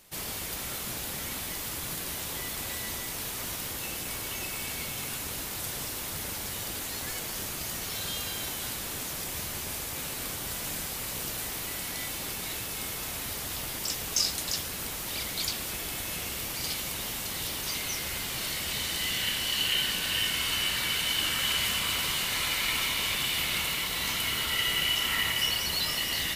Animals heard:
White-browed Sparrow-Weaver